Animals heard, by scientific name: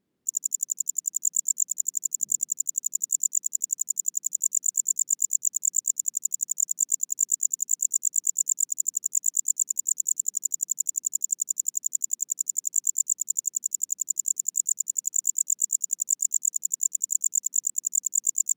Gryllodes sigillatus